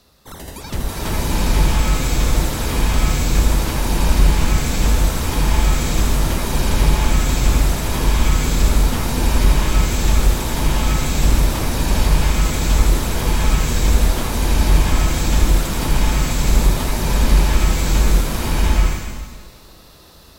VCV Rack patch